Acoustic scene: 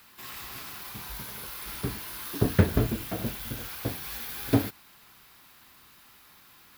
kitchen